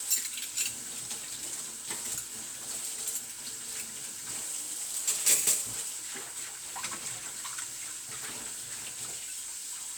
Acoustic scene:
kitchen